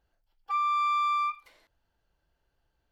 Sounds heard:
wind instrument and woodwind instrument, musical instrument, music